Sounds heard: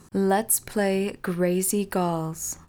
female speech and woman speaking, speech, human voice